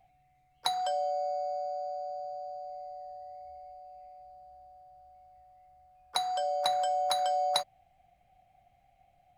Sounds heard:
doorbell, door, domestic sounds and home sounds, alarm